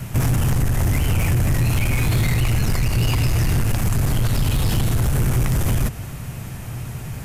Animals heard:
Chestnut-sided Warbler, Hermit Thrush, Mourning Warbler, Rose-breasted Grosbeak